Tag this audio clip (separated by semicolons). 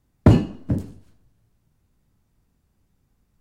brick; brickle; bricks